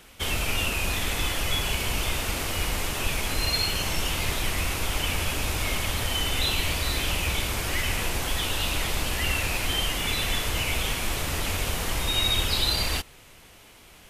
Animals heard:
American Robin, Hermit Thrush